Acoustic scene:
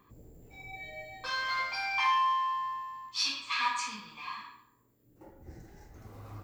elevator